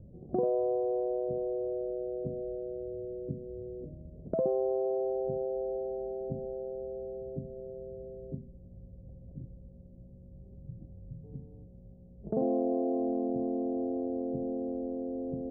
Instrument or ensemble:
electric guitar